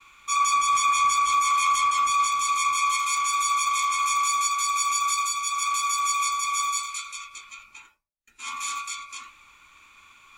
This is a recording of a metal desk creaking with very little movement. I recorded this sound, amplified it, and removed the white noise. That's the only processing this sound has gone through.
I'm sure this sound can be modified in many different ways and put to countless uses.
Be sure to check out the variations of this sounds from the "Creaking Metal Pack"
Recorded with: Shure SM57 Dynamic Microphone.